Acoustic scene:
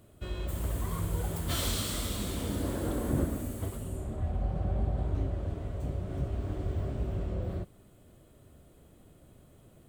bus